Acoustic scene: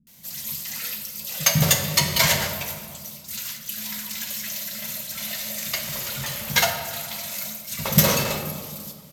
kitchen